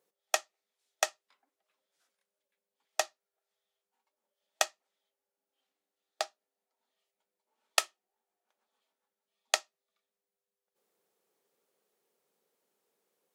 Slate board: Slate board clapping, clapping is harsh and fast. Recorded with a Zoom H6 recorder using a stereo(X/Y) microphone. The sound was post-processed in order to enhance sound (subtle compression and EQ).
Slate-board, OWI